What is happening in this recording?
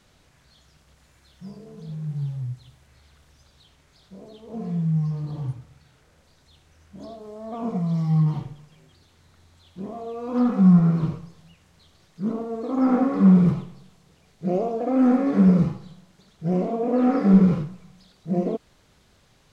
You hear a lion bellow.